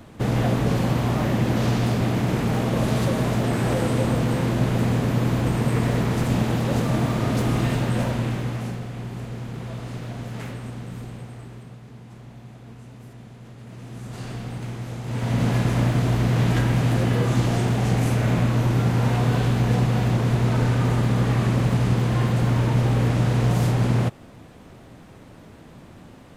For most of this recording, my girlfriend and I were in the meat section so for most of this recording the sound is dominated by the sound of the refrigerators in addition to the cart and customer ambience.
Nice sound of a cart passing at 0:50.
At 3:31, my girlfriend and I start heading away from the meat section; by 4:15, refrigerator sound starts to fade until the last 30 seconds or so of the recording is mostly supermarket ambience without the refrigerator sound.
ambient, ambiance, atmosphere, supermarket, field-recording, background, soundscape, ambience, background-sound